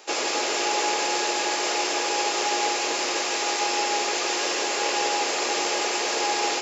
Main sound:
fan